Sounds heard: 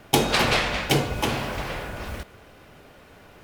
mechanisms